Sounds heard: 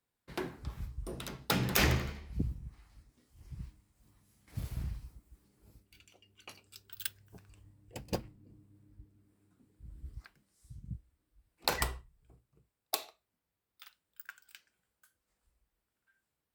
door open close, footsteps, keychain, light switch